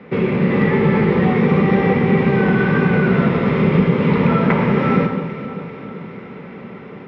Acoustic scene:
cafe